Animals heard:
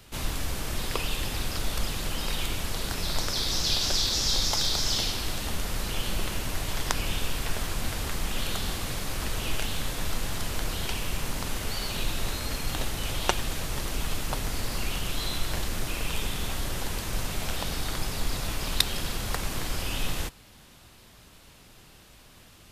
Eastern Wood pewee, Hermit Thrush, Ovenbird, Red-eyed Vireo